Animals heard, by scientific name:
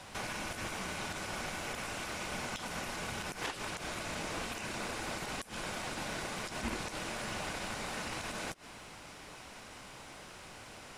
Gryllotalpa gryllotalpa